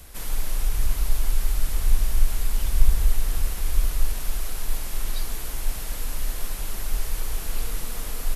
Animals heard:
Hawaii Amakihi